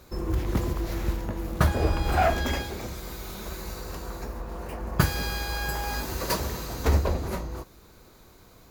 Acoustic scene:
bus